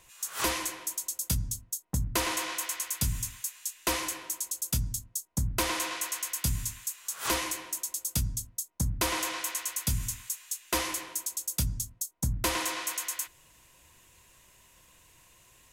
Dubstep beat #3 (140 BPM)
Beat created with Logic 9 on Mac. Using VST(s) and Logic effects. Hats and snares are from EZ Drummer and Logic instruments. Mixed and mastered on the same software with Ozone 4.
Hi, i'm an amateur Dubstep producer,
Please come and check my tracks, give feedback if you want. And if you use one of my loops please give me some credit. Everything is free, and will always be. So if you play the game i'll create more and more :). Here is a beat i created ! Enjoy <3
Love
140, drum, dubstep, free, loop, royalty